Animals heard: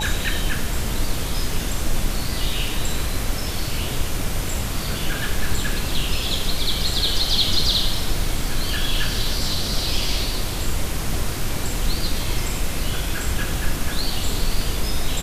American Robin, Eastern Phoebe, Eastern Wood pewee, Ovenbird, Red-eyed Vireo